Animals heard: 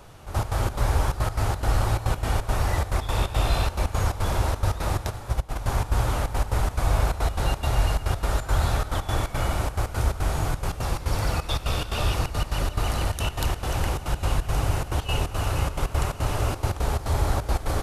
Common Grackle, Northern Flicker, Red-winged Blackbird